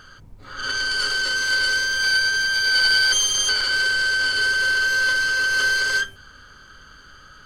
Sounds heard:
bowed string instrument, musical instrument, music